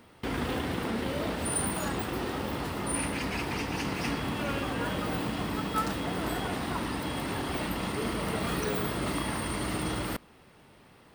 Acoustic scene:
residential area